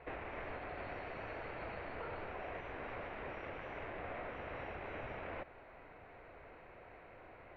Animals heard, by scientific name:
Boana faber